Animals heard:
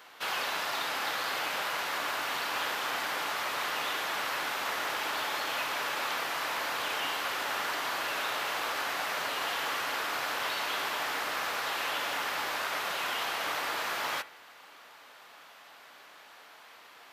Red-eyed Vireo